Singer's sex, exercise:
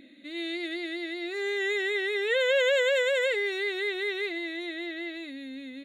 female, arpeggios